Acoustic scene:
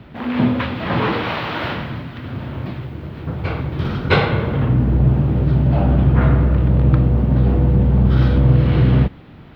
elevator